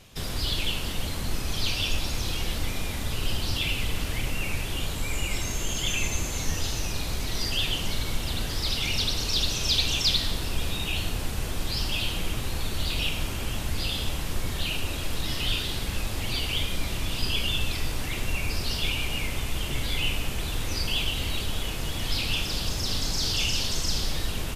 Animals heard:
Black-and-white Warbler, Chestnut-sided Warbler, Eastern Wood pewee, Ovenbird, Red-eyed Vireo, Rose-breasted Grosbeak, Winter Wren